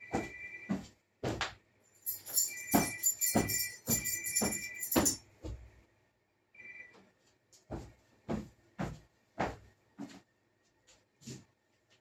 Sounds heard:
footsteps, keychain, phone ringing